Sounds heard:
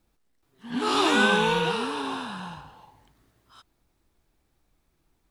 gasp, breathing, respiratory sounds